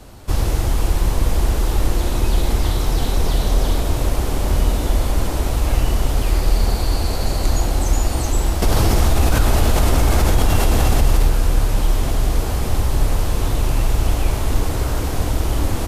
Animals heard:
Blackburnian Warbler, Hermit Thrush, Ovenbird, Pine Warbler